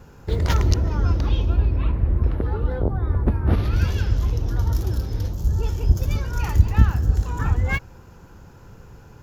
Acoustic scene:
residential area